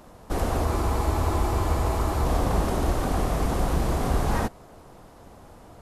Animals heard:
Canada Goose